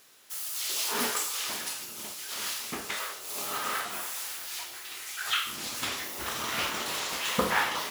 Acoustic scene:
restroom